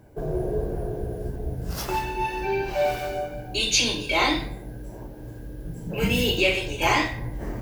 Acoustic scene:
elevator